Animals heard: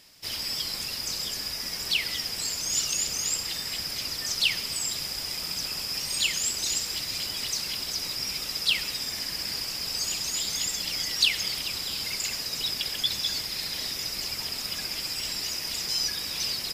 Black-backed Puffback, Red-cheeked Cordonbleu